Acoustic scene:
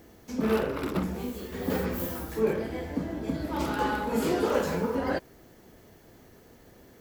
cafe